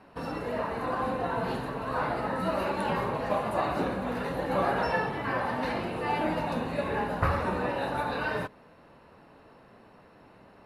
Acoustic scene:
cafe